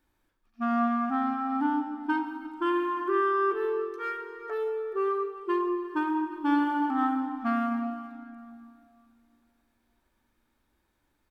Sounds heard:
wind instrument and woodwind instrument, musical instrument, music